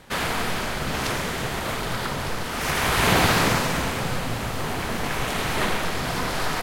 Beach Waves - Medium Distance
I recorded some beach waves at a beach in Florida at a medium distance with my Tascam DR-05.
waves, shore, beach, close, distance, seashore